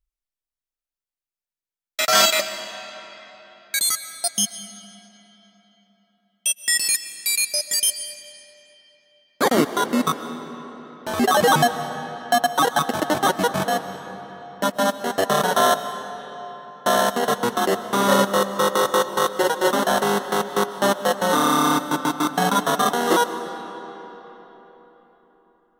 hud/pc sound
Well I made it for my personla project to use it in the holographic scene... Hope it helps somebody.
computer, game, science-fiction